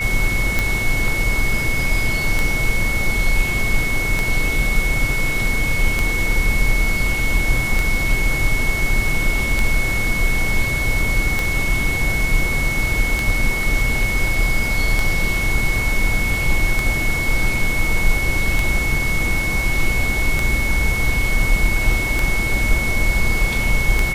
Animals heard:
Black-throated Green Warbler, Red-eyed Vireo